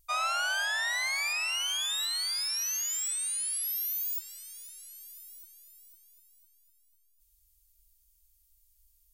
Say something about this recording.
ambienta-soundtrack arppe2600va-upinthespace
designed for the 'ambienta' soundtrack, bounced for the chapter 4... than we decided to play live this chapter with double bass, acoustic guitar and synthesizer... so this sound is kinda outtake but will tweak this and others patches from the Arppe2600va (great beast btw! The show will take place tonight! i'm a bit excited, hope to have some fun :)
abstract, analog, analogue, cartoon, cinematic, classic, contemporary, effect, electro, electronic, falling, filters, fx, happy, jingle, oldschool, pitch-bend, rise-up, rising, scoring, ship, sound-effect, soundesign, soundtrack, space, spaceship, sweep, synth, synthesizer, takeoff